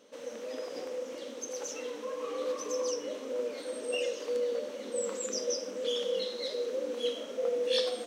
ambiente.parquemarialuisa.01
park ambient with human voices, pigeons and other birds /ambiente de un parque, con voces y sonido de palonas y otros pajaros
birds, field-recording, nature, south-spain, city